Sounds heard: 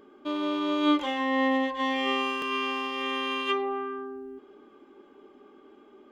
bowed string instrument, musical instrument, music